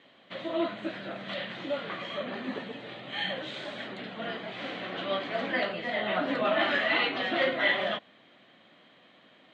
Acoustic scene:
restaurant